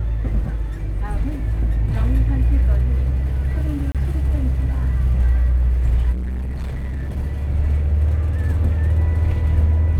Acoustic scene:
bus